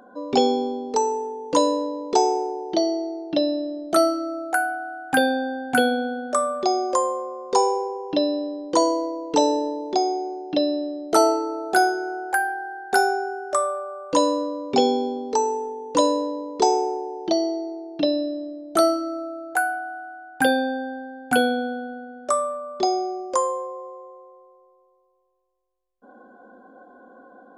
musicbox clocri 080320
Musicbox sound sample.Based melody is composed by my band and it's original.The latter part will slow down and stop at halfway of tune.
slowdown, musicbox